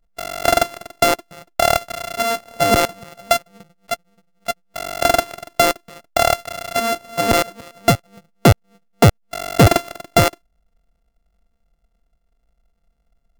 GLITCHY CHICEN
a beat made from a sample of a chicken
beat, drum, chicken